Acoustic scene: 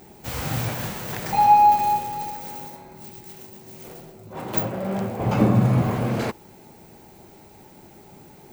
elevator